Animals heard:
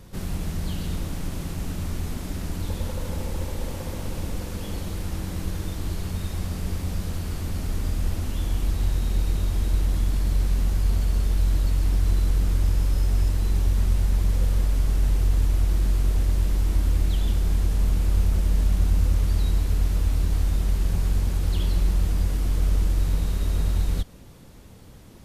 Black-throated Green Warbler, Blue-headed Vireo, Pileated Woodpecker, Winter Wren